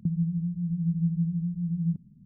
quadronaurality loop
a very short sequence, featuring 1, 5, 10 and 16 hz binaural beats at once (1 = delta, 5 = tetha, 10 = alpha and 16 = beta
On the left channel, there is 164hz (base) and 170hz (tetha)
On the right channel, there is 165hz (delta) and 180hz (alpha and beta, depending on the point of view: to the base, it's beta but to the 170hz, it's alpha...)
the whole thing is a 2sec perfect loop.
Made with audacity and the Nyquist plugin "Binaural tones with surf 2"
short, beat, loop, headphones, alpha, binaural, sine